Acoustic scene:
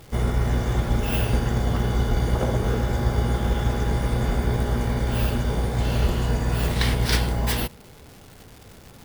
kitchen